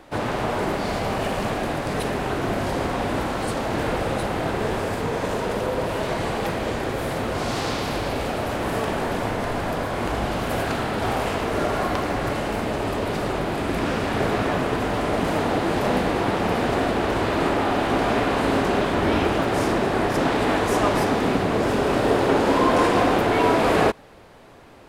Helsinki railway station hall echo, distant chatter and faint announcements
Sound of the Helsinki railway station on a autumn day. People passing and distant announcements. Recorded with Tascam DR-40.
chatter, field-recording, finnish, helsinki, people, railway-station, trolley, walking